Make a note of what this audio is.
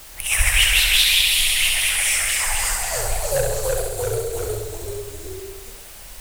AmCS JH ME22 sjchwiewiewiesjchoegoe
Sound collected at Amsterdam Central Station as part of the Genetic Choir's Loop-Copy-Mutate project
Meaning, Central-Station, Amsterdam